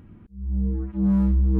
MS - Neuro 009
my own bass samples!
neuro, bass, dubstep, dnb, bassline